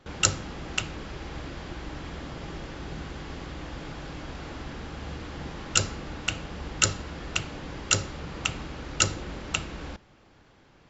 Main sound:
valve